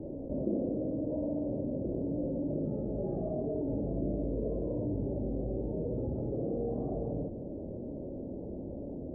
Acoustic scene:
cafe